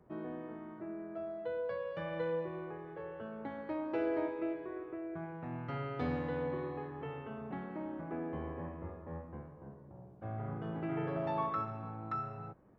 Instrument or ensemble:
solo piano